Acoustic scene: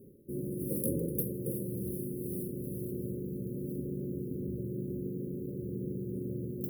restroom